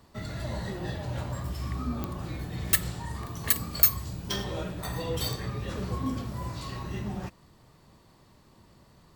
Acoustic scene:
restaurant